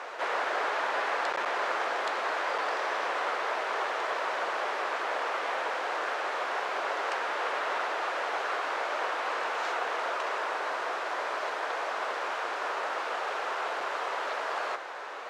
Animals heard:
Black-throated Blue Warbler